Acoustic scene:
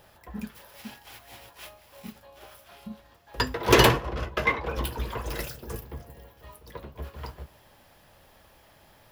kitchen